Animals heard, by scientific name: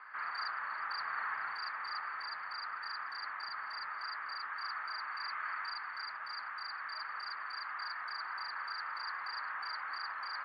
Gryllus campestris